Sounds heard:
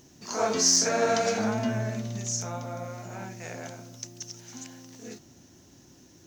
acoustic guitar, human voice, guitar, plucked string instrument, musical instrument, music